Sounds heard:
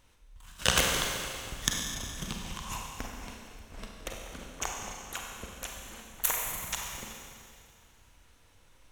chewing and mastication